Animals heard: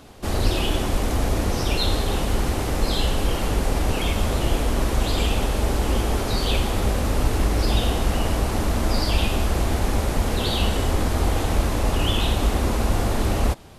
Red-eyed Vireo